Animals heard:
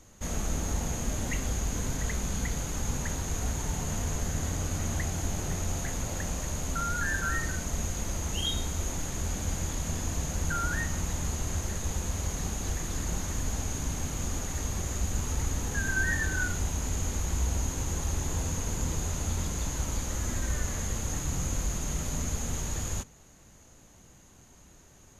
Long-tailed Manakin